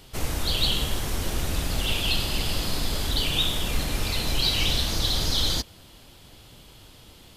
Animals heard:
Ovenbird, Pine Warbler, Red-eyed Vireo, Veery